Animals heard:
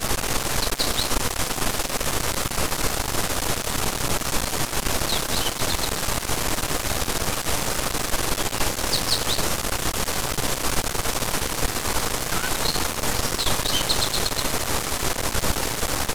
Fox Sparrow